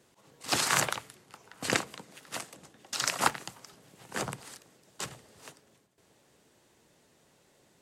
pisar monton papeles
step, paper